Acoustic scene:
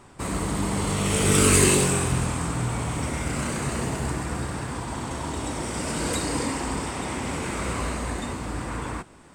street